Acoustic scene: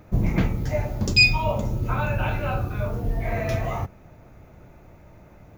elevator